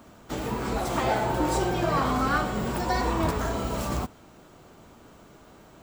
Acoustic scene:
cafe